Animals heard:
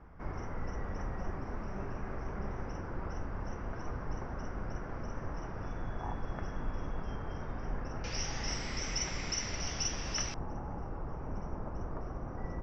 Amazonian Grosbeak, Black-faced Antthrush, Plumbeous Antbird, Ruddy Pigeon, Thrush-like Wren